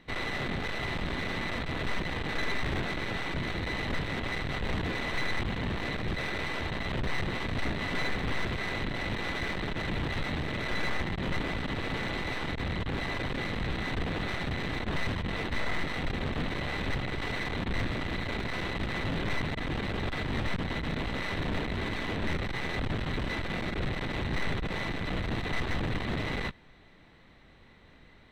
The sound of a small pond along with other sounds located in Gibraltar's Alameda Botanic Gardens.